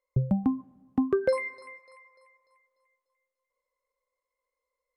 131659 bertrof game-sound-intro-to-game & 80921 justinbw buttonchime02up 3
Bertrof's game intro dubbed with JustinBW's button chime, shortened...
chime, sound, attention